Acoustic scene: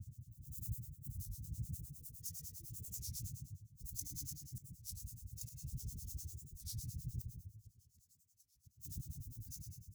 crowded indoor